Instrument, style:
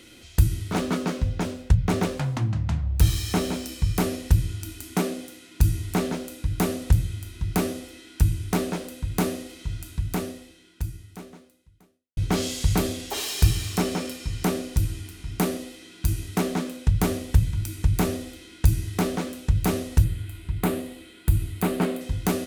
drum kit, rock